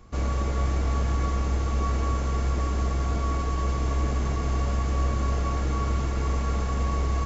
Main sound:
fan